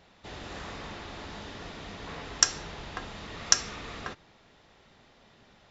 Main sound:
valve